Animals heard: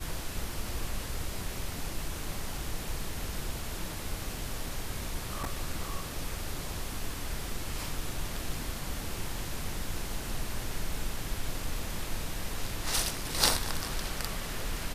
Common Raven